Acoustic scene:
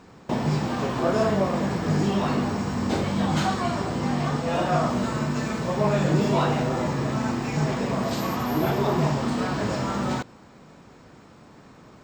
cafe